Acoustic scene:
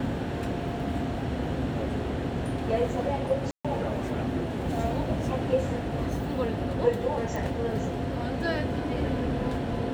subway